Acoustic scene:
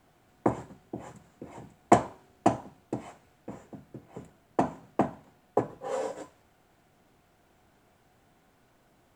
kitchen